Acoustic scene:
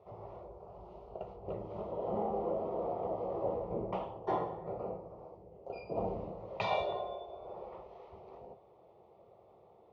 elevator